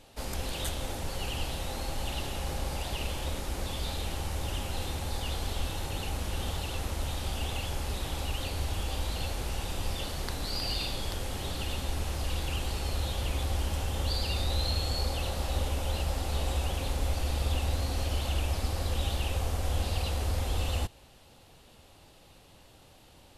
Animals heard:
Eastern Wood-Pewee, Red-eyed Vireo